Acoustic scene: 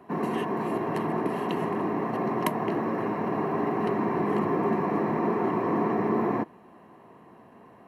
car